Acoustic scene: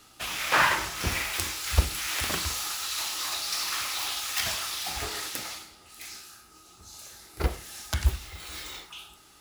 restroom